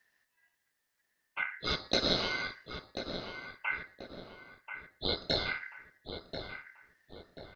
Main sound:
throat clearing